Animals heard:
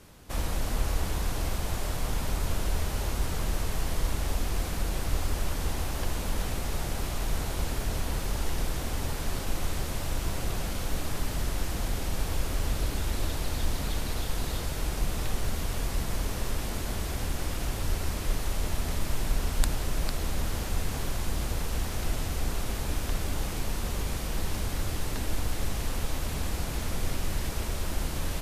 Ovenbird